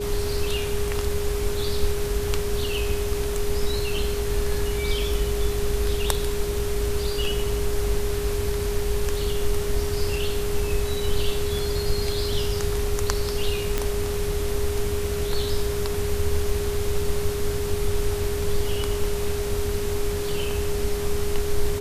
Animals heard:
Hermit Thrush, Red-eyed Vireo, Yellow-rumped Warbler